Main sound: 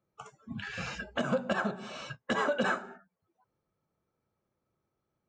cough